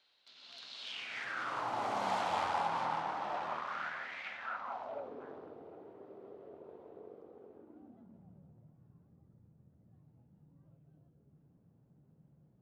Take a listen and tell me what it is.
Fly past recorded at Santa Pod using a Sony PCM-D50.